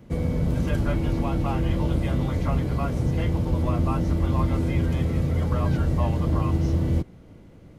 Commercial Aircraft In-Flight Instructions 2
Commercial aircraft flying from Tulsa to Phoenix. Having just reached 10,000 ft, the flight attendant announces in-flight instructions.
cabin, aircraft, flight